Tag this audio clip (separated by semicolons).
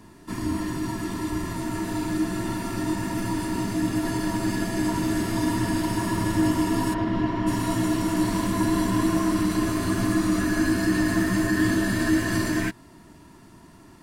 refilling; flushing; toilet-refilling; water; flush; drone; out-of-this-world; toilet; alien; bathroom; sci-fi